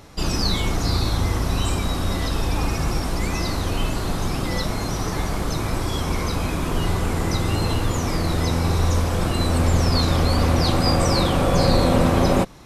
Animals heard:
Rufous-collared Sparrow